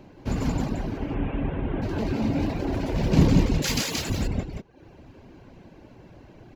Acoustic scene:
bus